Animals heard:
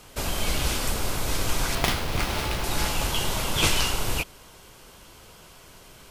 Scarlet Tanager